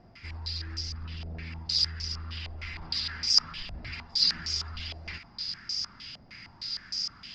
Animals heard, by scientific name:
Chorthippus brunneus